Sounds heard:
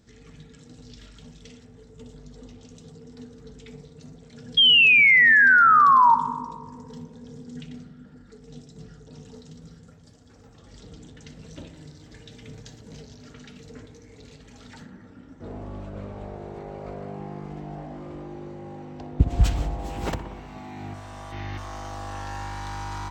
coffee machine, running water